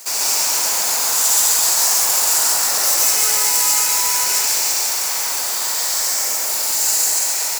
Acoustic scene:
street